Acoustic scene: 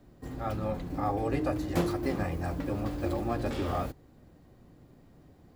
restaurant